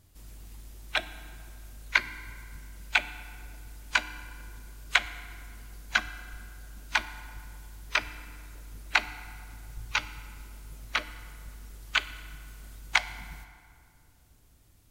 Wanduhr - ticken
Analog clock, ticking
analog, tick